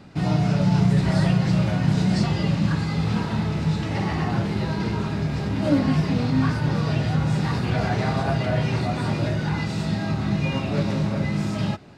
date: 2011,11th Aug.
time: 04:00 PM
place: in the Hotel room (Isaac Hotel), recording Pub downstairs
description: Recording of people voices from the window of my hotel room, drinking beer and playing guitar with background of radio music and sound of glasses. You can hear different languages and songs.